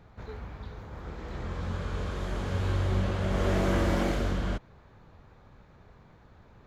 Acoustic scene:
street